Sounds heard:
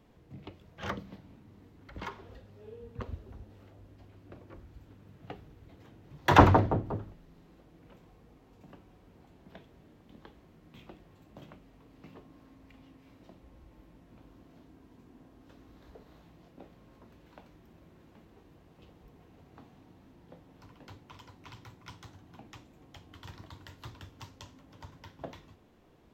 door open close, footsteps, keyboard typing